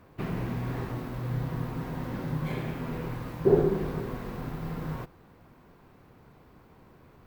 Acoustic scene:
elevator